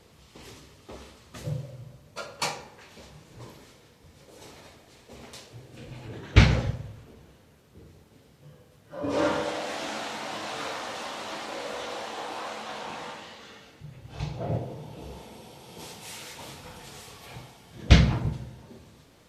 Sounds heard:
door open close, footsteps, light switch, toilet flushing